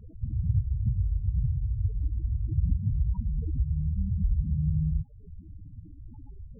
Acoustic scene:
street